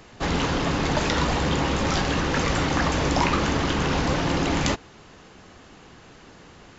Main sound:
pump